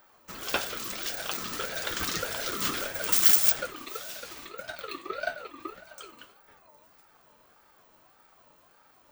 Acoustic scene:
kitchen